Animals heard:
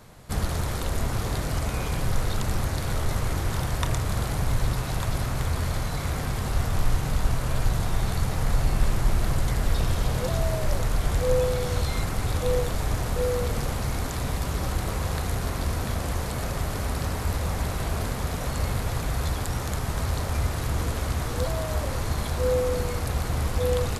Common Grackle, Mourning Dove